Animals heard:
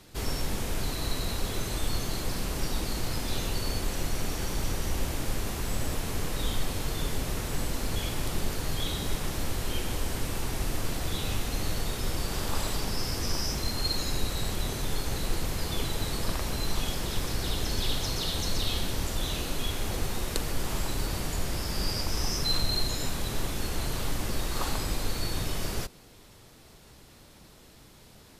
Black-throated Green Warbler, Blue-headed Vireo, Ovenbird, Unknown, Winter Wren